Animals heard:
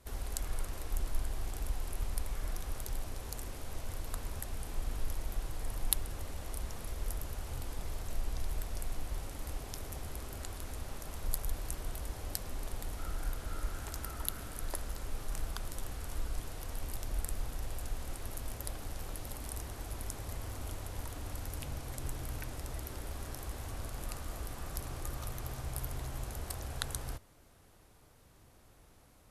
American Crow